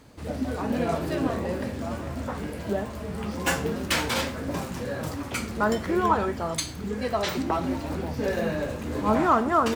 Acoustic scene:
restaurant